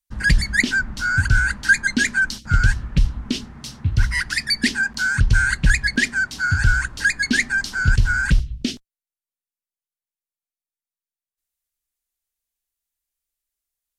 Bird Rap
This bird recording and drum work surprisingly well.
rap, bird, loop, short, hop, hip, remix